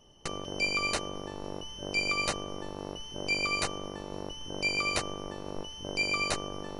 Another ambient loop with a percussive sound. Loopable @90bpm.